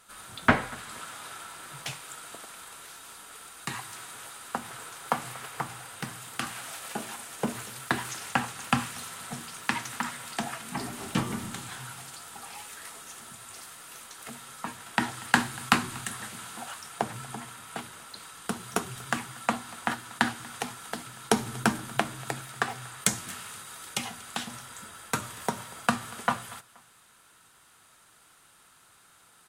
Recorded using the H4N Pro's internal microphone. Cooking scrambled eggs with a ticking clock in the background.
ambience, atmosphere, cooking, eggs, Foley